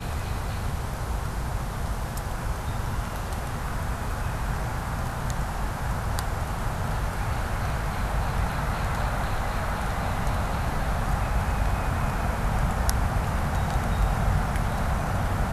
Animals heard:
Song Sparrow, Tufted Titmouse